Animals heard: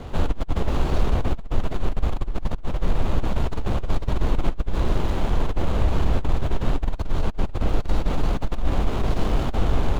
Blue-headed Vireo, Red-eyed Vireo